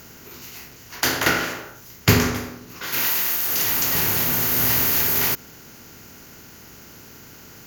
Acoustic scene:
restroom